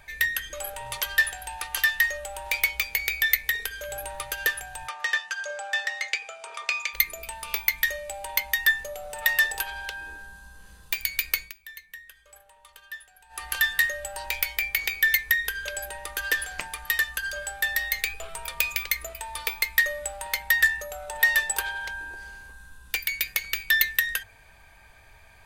music of musicbox für elise